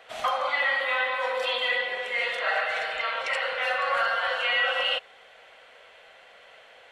buying train ticket260610
26.06.2010: about 22.00. I am buying the train ticket to Strzalkowo village where I am going to conduct ethnographic-journalist research about cultural activity. The sound of printing the ticket, paying for the ticket, the announcements. In the background general typical ambience of the main hall of the central station in the city of Poznan.
more on:
ambience, announcement, buying-ticket, cash, echo, field-recording, hall, paying, people, poland, poznan, printer, ticket-office, train-station